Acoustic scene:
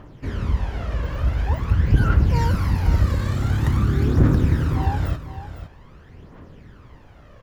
street